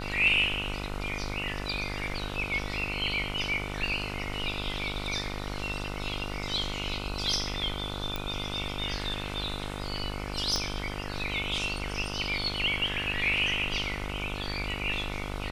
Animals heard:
Apapane, Hawaii Akepa, Omao, Red-billed Leiothrix